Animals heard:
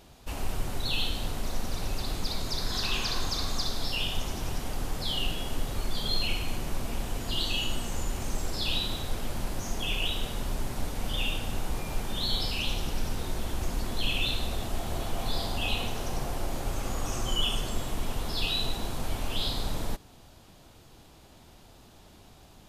Black-capped Chickadee, Blackburnian Warbler, Ovenbird, Red-eyed Vireo